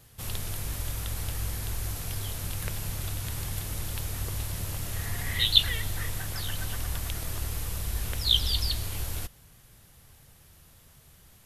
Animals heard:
Erckel's Francolin, Eurasian Skylark